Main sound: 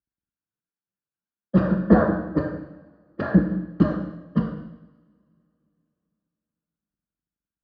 cough